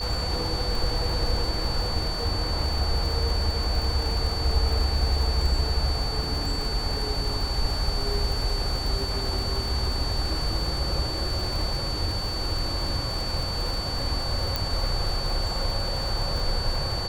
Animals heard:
unidentified bird